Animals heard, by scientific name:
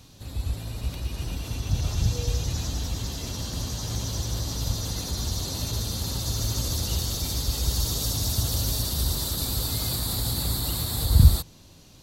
Neotibicen tibicen